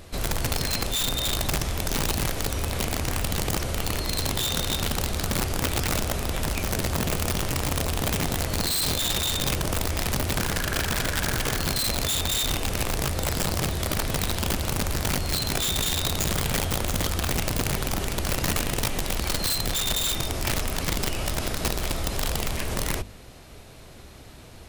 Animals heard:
Black-capped Chickadee, Song Sparrow, unidentified bird